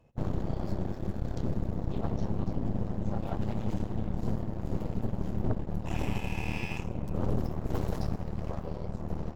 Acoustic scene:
bus